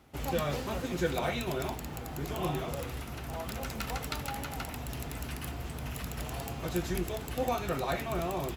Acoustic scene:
crowded indoor